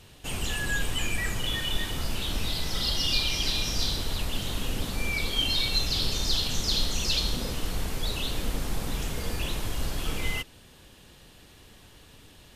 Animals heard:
Black-and-white Warbler, Hermit Thrush, Ovenbird, Red-eyed Vireo